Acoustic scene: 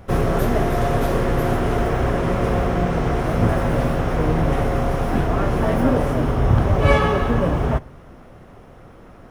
subway